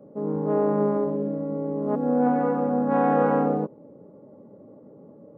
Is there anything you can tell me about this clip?
tuba fanfarre
tuba processed sample remix
stretching, transformation